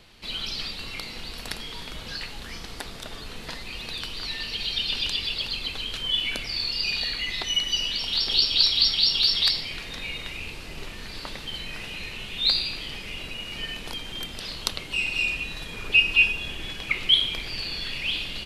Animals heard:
Apapane, Hawaii Amakihi, Hawaii Creeper, Iiwi, Red-billed Leiothrix